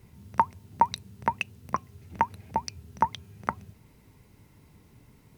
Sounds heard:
raindrop, drip, rain, water, liquid